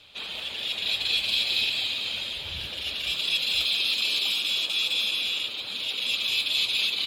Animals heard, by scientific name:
Henicopsaltria eydouxii